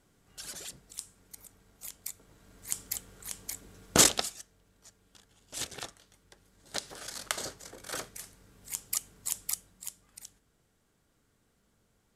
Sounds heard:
scissors, domestic sounds and home sounds